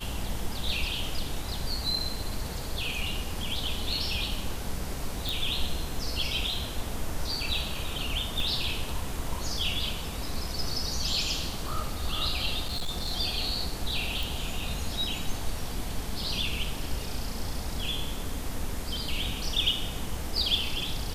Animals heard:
American Crow, Black-throated Blue Warbler, Brown Creeper, Chimney Swift, Chipping Sparrow, Ovenbird, Pine Warbler, Red-eyed Vireo